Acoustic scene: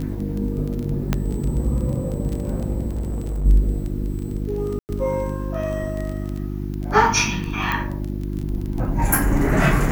elevator